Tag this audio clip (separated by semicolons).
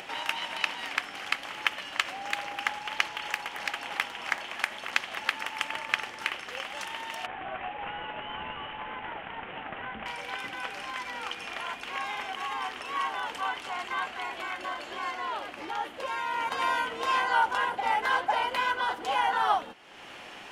strike; women; street